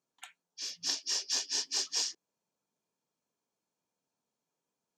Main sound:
sniff